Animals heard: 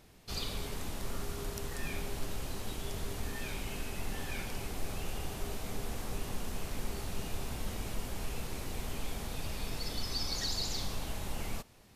American Robin, Blue Jay, Chestnut-sided Warbler, Ovenbird